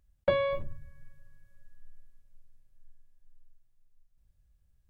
realistic piano tone
Acoustic, grand, piano, wood, real